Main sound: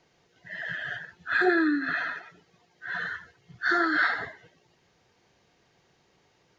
sigh